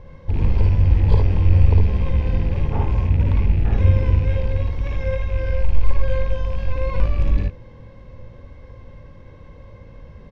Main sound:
mosquito